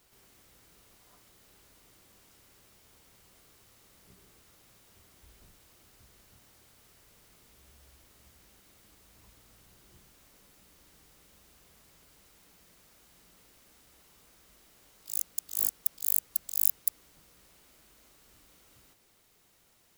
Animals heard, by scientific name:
Barbitistes ocskayi